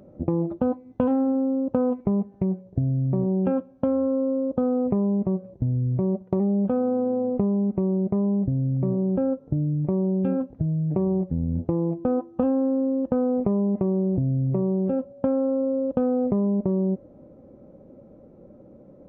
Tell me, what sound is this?
Eminor theme 84bpm
guitar, lallifraendi, simple, chords, spanish